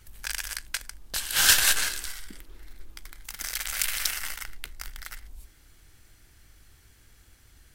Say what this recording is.
Foley footsteps on gravel/small pebbles for a beach. Walking, running, and sitting gently and hard - originally being used for an audio drama podcast.
This is a completely raw recording, so have kept in 'silence' for you to clean how you prefer, depending if you're doing anything to the pitch.
Recorded on a Se Electronics X1 large condenser mic.
I've benefitted hugely from people's files here, so if this is helpful for anyone, that's brilliant.
crunch, walking, walk, pebble-beach, gravel, beach, footsteps, foley